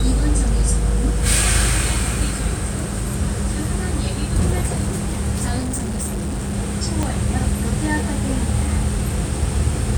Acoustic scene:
bus